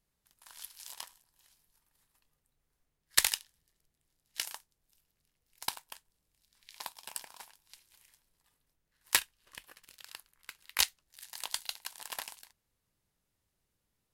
Cracking/Crunching, A
Raw audio created by crunching up prawn crackers close to the recorder. You might be able to use it for bones breaking, but it will probably need some editing on your part.
An example of how you might credit is by putting this in the description/credits:
The sound was recorded using a "H1 Zoom recorder" on 9th January 2016.